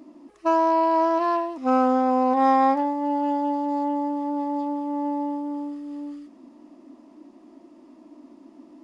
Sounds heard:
wind instrument and woodwind instrument, musical instrument, music